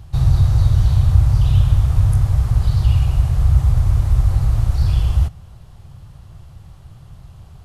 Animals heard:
Ovenbird, Red-eyed Vireo